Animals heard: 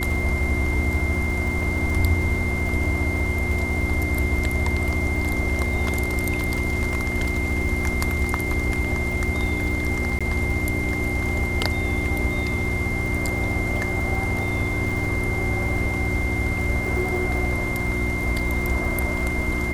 Blue Jay